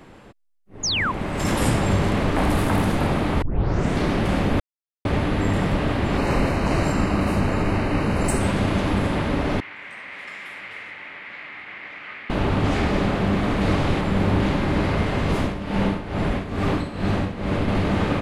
Metro Madrid Room Tone Llegada Distante Barrera Salida